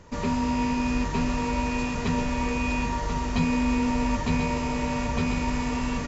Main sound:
slide rail